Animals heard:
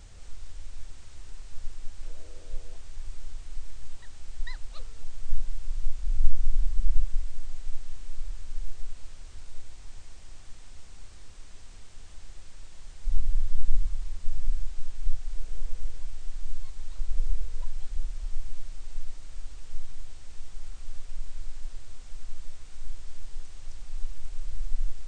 Band-rumped Storm-Petrel, Hawaiian Petrel